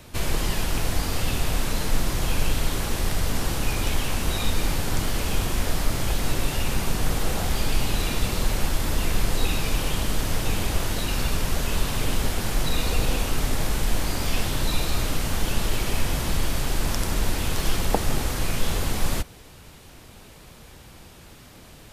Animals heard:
Blue Jay, Red-eyed Vireo